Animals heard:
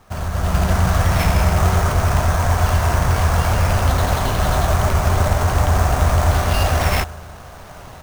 Red-winged Blackbird, Song Sparrow, Swamp Sparrow